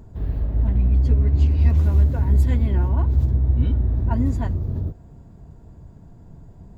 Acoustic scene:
car